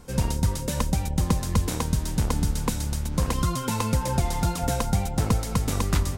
short loops 31 01 2015 c 5
game, short, music, tune